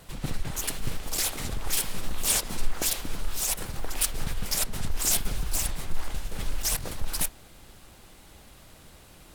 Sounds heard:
walk and footsteps